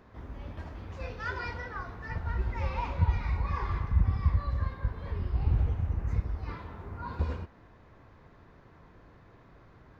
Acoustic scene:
residential area